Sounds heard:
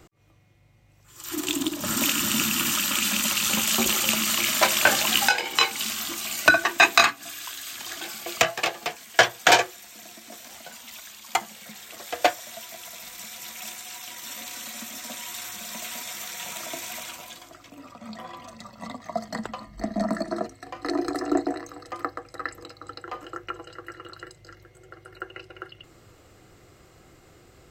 cutlery dishes, running water